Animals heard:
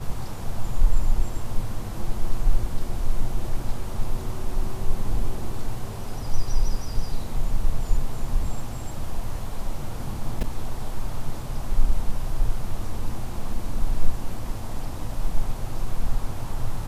Golden-crowned Kinglet, Yellow-rumped Warbler